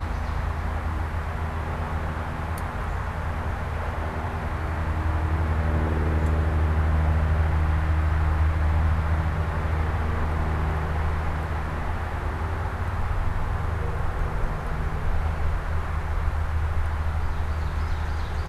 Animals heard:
Ovenbird